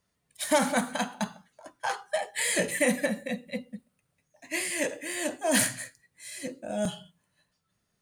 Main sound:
laughter